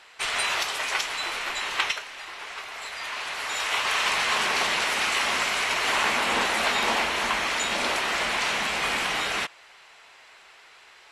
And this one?
rainy balcony1 070610
07.06.2010: about 15.00. the thunderstorm recorded from my balcony (Poznan, Górna Wilda street).
more on:
rain, courtyard, balcony, poznan, tenement, field-recording, noise, poland, thunderstorm, wind